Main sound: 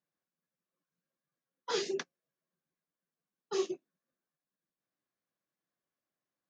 sneeze